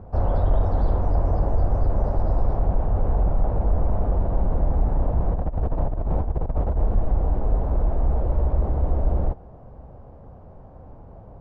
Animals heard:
Canada Warbler, Nashville Warbler